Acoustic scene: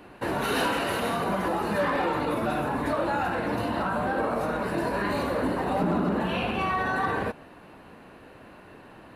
cafe